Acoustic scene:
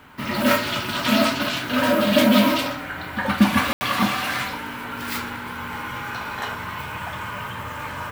restroom